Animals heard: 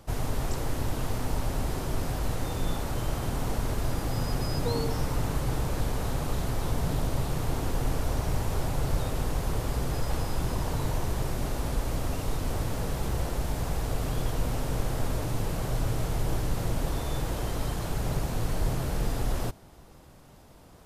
Black-capped Chickadee, Black-throated Green Warbler, Ovenbird